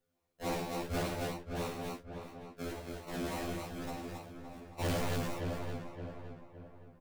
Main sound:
sniff